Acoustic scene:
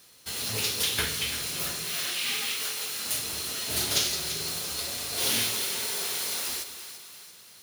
restroom